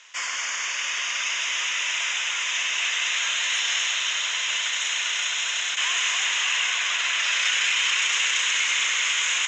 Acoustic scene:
street